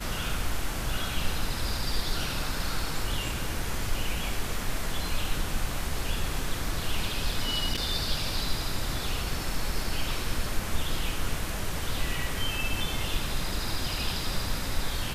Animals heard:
American Crow, Dark-eyed Junco, Hermit Thrush, Ovenbird, Red-eyed Vireo